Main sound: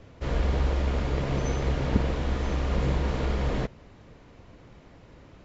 fan